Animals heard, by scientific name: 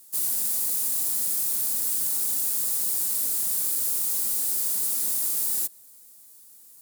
Barbitistes yersini